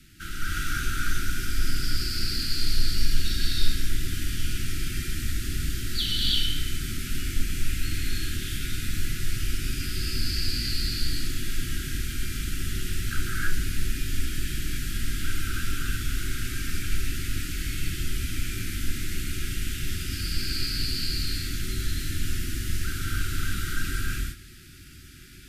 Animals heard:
American Crow, American Robin, Blue-headed Vireo, Chimney Swift, Eastern Wood pewee, Hooded Merganser, Pine Warbler